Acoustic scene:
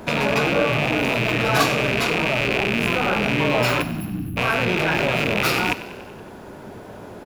restaurant